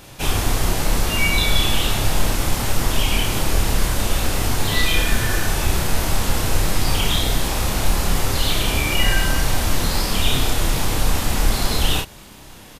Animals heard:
Red-eyed Vireo, Wood Thrush